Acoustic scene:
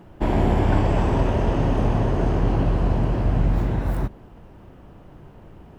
street